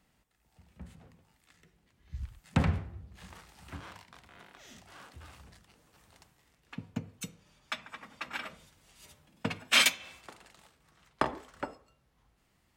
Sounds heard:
cutlery dishes, wardrobe drawer open close